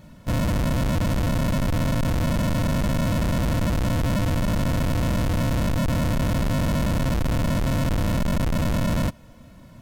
This kind of noise randomly generates the values -1 or +1 at a given rate per second. This number is the frequency. In this example the frequency is 400 Hz. The algorithm for this noise was created two years ago by myself in C++, as an imitation of noise generators in SuperCollider 2.